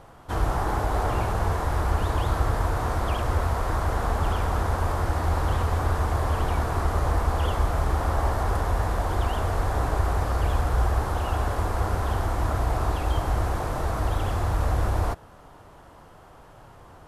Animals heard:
Red-eyed Vireo